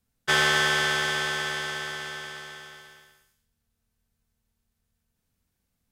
The Future Retro 777 is an analog bassline machine with a nice integrated sequencer. It has flexible routing possibilities and two oscillators, so it is also possible to experiment and create some drum sounds. Here are some.